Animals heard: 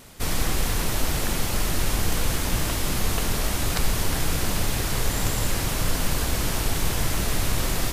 Cedar Waxwing